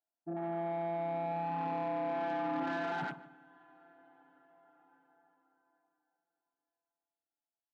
Movie Short Swell
I made this sound on my way to college!
Really easy movie sound! made with 3 reverse instruments layered and processed!
More coming up!
boom, cinematic, movie, reverse, swell, title, trailer, transition